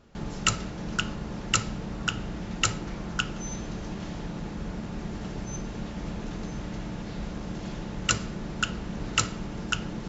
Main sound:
valve